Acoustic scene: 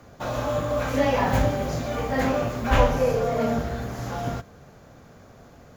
cafe